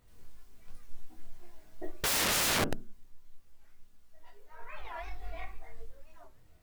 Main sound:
cough